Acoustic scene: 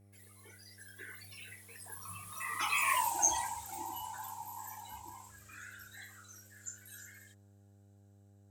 restroom